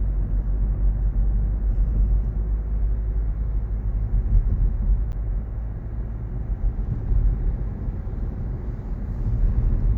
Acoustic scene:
car